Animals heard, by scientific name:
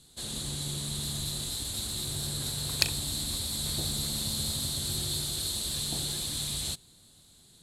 Neocicada hieroglyphica